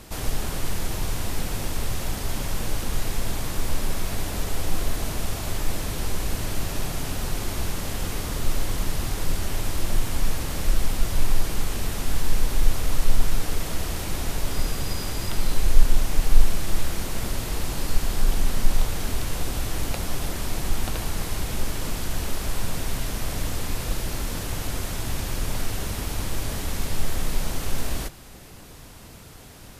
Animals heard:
Black-throated Green Warbler